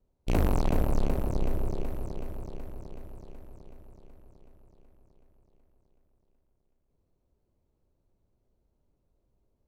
Dirty Hit
Distorted, delayed kick made on a Novation Nova
boom, bang